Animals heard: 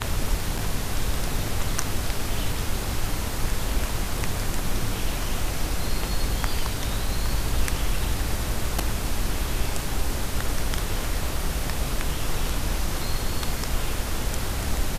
Black-throated Green Warbler, Eastern Wood pewee